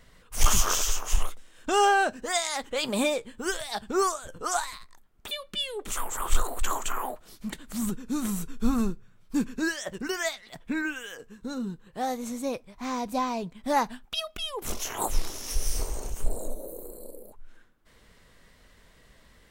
100% REAL war sounds, recorded on field !!!
Recorded on the field of war, truly harrowing. listener's discretion is advised.
battlefield, bleeding, blood, bullets, crying, death, dying, horror, monster, real, scary, scream, screaming, war